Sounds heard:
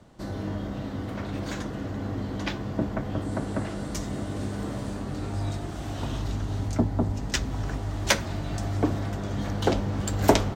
door open close, footsteps